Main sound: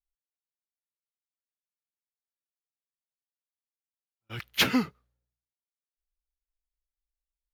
sneeze